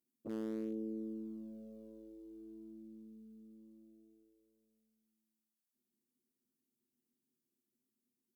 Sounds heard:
bass guitar, guitar, plucked string instrument, musical instrument, music